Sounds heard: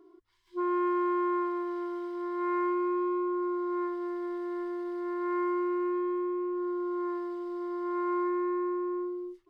wind instrument and woodwind instrument, musical instrument, music